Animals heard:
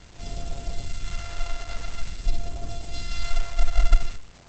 Black-and-white Warbler, Magnolia Warbler